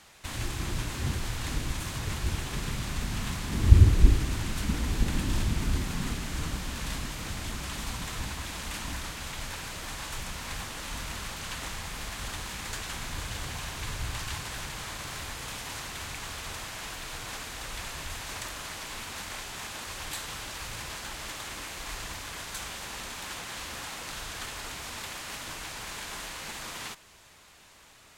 Raining and Thunder in stereo 2
Rain on tin roof with thunder.
Recorded using Zoom H5 and XYH-6 Mic
stereo, roof, tin, Raining, Thunder